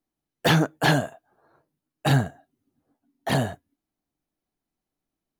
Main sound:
cough